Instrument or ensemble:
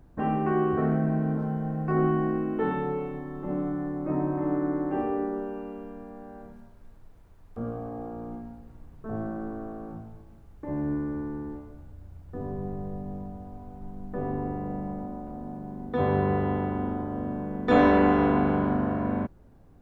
solo piano